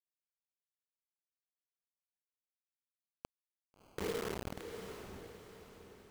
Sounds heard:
keyboard typing, phone ringing